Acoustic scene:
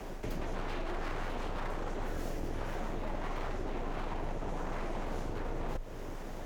crowded indoor